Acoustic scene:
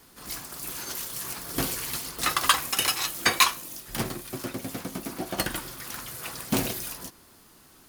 kitchen